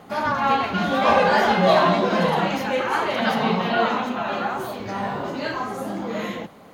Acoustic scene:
crowded indoor